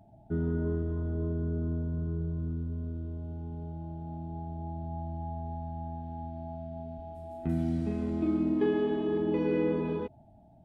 Indie Punk Instrumental
Generic Indie band instrumental with very long guitar intro